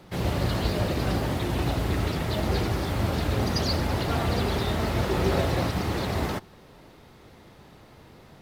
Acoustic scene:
residential area